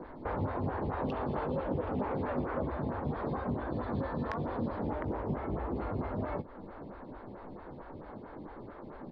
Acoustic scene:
street